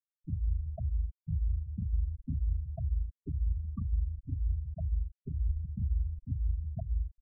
WhyDoWeLoop 120 bpm
120-bpm, drum-loop, drums, loop, percussion, rhythm